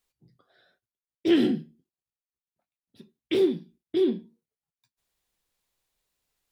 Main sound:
throat clearing